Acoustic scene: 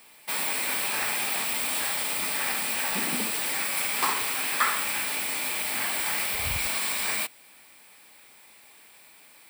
restroom